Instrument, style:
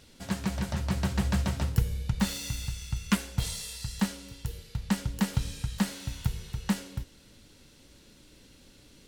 drum kit, blues